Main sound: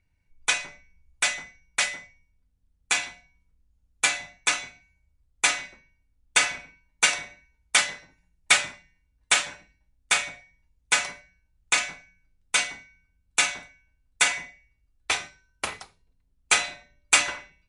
hammer